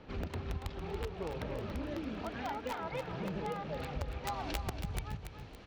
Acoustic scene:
park